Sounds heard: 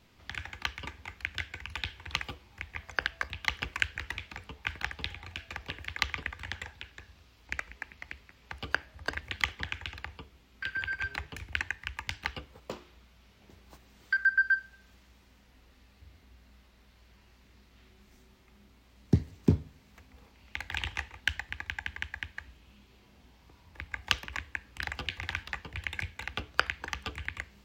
keyboard typing, phone ringing